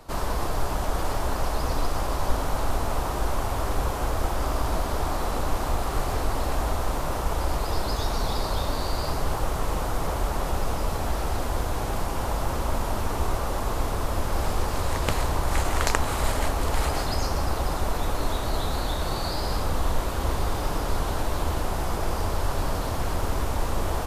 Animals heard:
Black-throated Blue Warbler, Chestnut-sided Warbler